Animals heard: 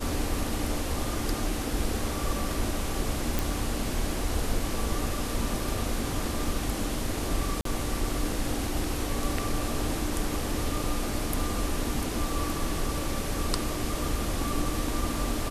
Canada Goose